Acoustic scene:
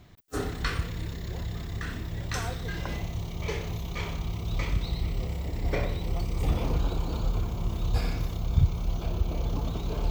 residential area